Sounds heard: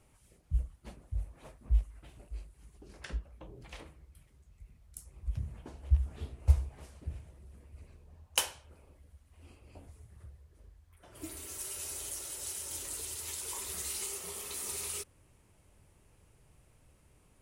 door open close, footsteps, light switch, running water